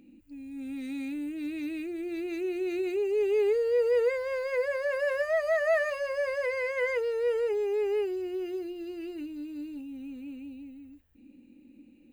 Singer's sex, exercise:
female, scales